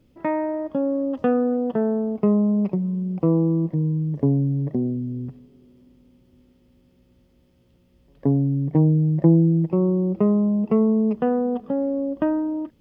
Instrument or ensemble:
electric guitar